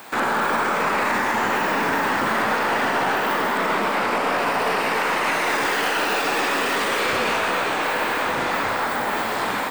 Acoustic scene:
street